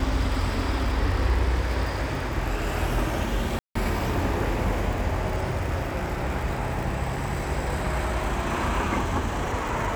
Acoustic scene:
street